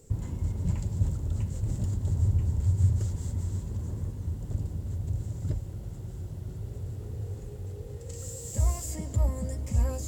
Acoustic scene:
car